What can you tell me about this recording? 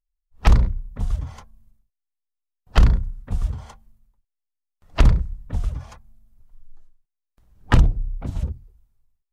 This ambient sound effect was recorded with high quality sound equipment and comes from a sound library called BMW 114i E87 which is pack of 47 high quality audio files with a total length of 125 minutes. In this library you'll find various engine sounds recorded onboard and from exterior perspectives, along with foley and other sound effects.